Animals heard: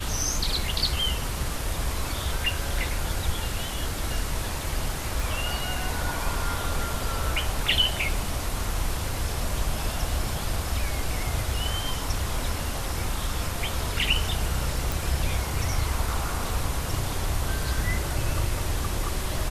Blue-naped Mousebird, Common Bulbul